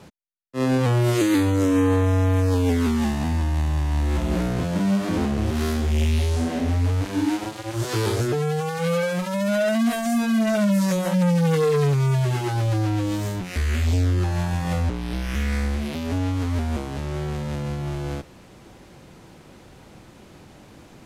0 Coast Hardware modular synth sound design
Edited sounds from the Make Noise 0 Coast synth
0coast, design, hardware, synth